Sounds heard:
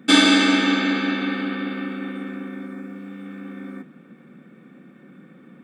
crash cymbal, cymbal, percussion, musical instrument, music